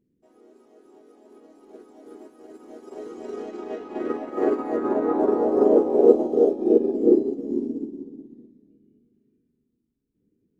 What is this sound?
synth loop with lo pass filter and delay